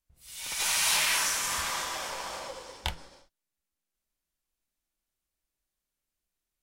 Balloon-Inflate-29-Strain
Balloon inflating while straining it. Recorded with Zoom H4
balloon, strain